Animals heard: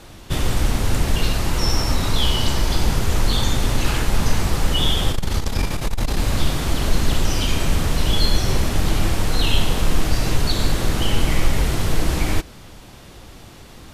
Red-eyed Vireo, Scarlet Tanager